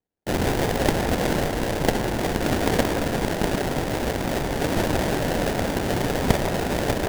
Here is sounds that pupils have recorded at school.
france, lapoterie, rennes, sonicsnaps